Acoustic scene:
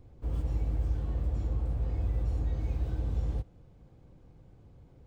bus